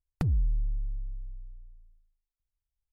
MBASE Kick 13
i recorded this with my edirol FA101.
not normalized
not compressed
just natural jomox sounds.
enjoy !
analog, bassdrum, bd, jomox, kick